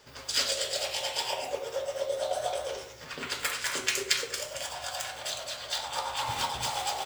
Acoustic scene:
restroom